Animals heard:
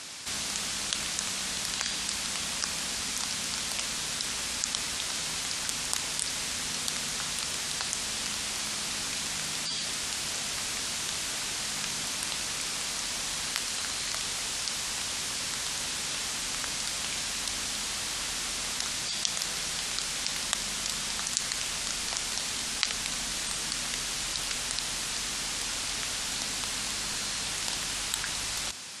Hairy Woodpecker